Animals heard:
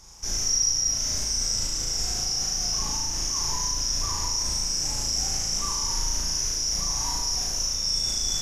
Amazonian Grosbeak, Purple-throated Fruitcrow, Ruddy Pigeon